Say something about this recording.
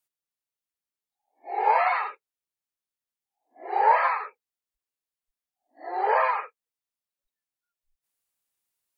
Unholy animal and mosnters sounds from my ward
creepy, unholy, monster, creatures, horror, dead-space, unerving, scary, demon, evil, videogame, zombie